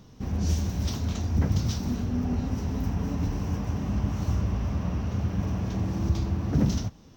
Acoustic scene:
bus